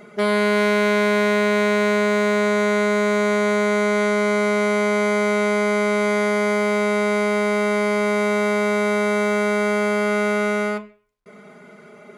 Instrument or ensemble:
tenor saxophone